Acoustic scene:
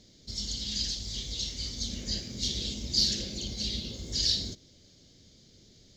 park